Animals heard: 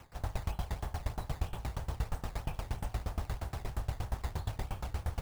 Gray Catbird, Red-eyed Vireo